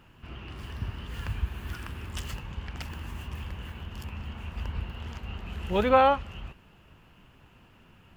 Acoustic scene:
park